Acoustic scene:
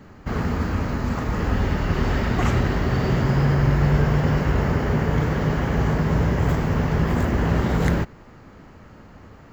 street